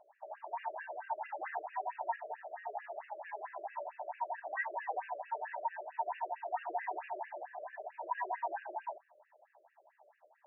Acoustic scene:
cafe